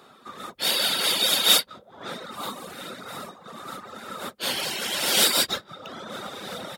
Mouth Breating
Mouth breathing, close miked in studio.
breating, close, exciting, Mouth, studio